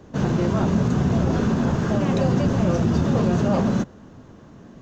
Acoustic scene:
subway